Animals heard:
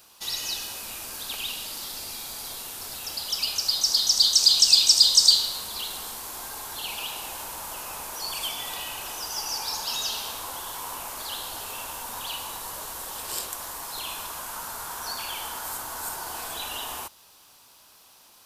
Chestnut-sided Warbler, Ovenbird, Red-eyed Vireo, Wood Thrush